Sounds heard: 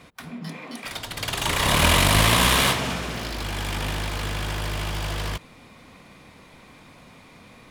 accelerating and revving and vroom, engine